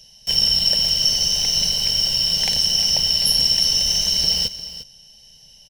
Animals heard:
White-eared Ground-Sparrow